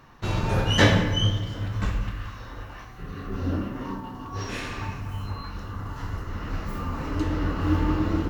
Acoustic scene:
elevator